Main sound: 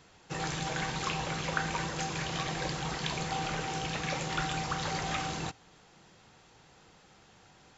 pump